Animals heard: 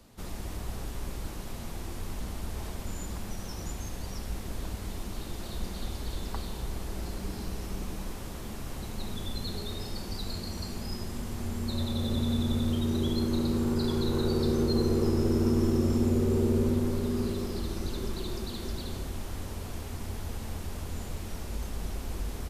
Brown Creeper, Ovenbird, Winter Wren